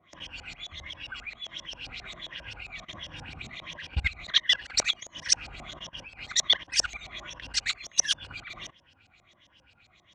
arguing birds
Birds (mostly thrushes) arguing over food on a snowy but sunny day in Reykjavik, Iceland.
thrush, reykjavik, iceland, suburb, winter